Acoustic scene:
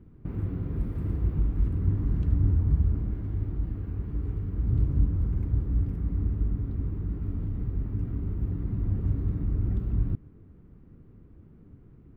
car